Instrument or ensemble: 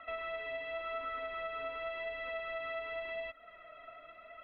violin